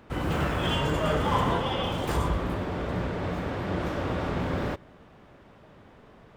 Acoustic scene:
subway